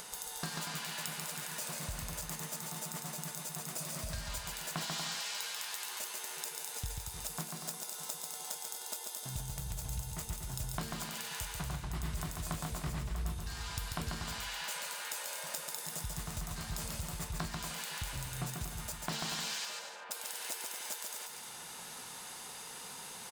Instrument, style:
drum kit, jazz